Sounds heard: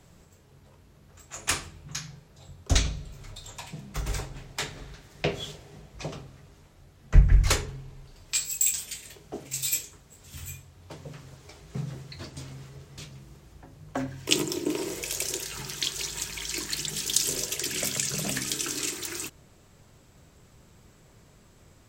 door open close, footsteps, keychain, running water